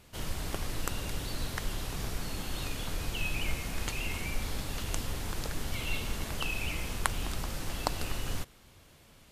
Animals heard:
American Robin, Black-throated Green Warbler, Red-eyed Vireo